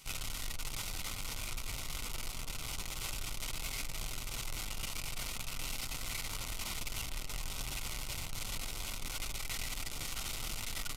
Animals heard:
American Robin, Blue-headed Vireo, Eastern Wood pewee